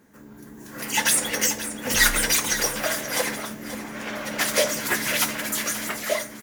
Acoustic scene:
kitchen